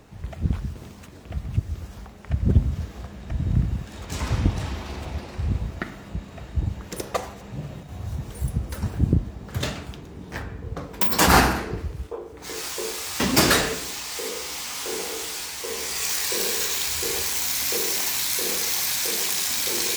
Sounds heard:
door open close, footsteps, running water